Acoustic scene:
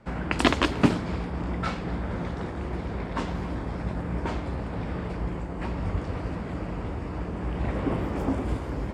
residential area